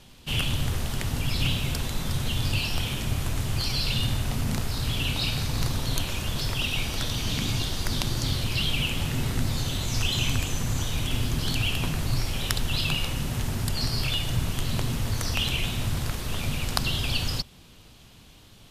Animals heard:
Black-and-white Warbler, Ovenbird, Red-eyed Vireo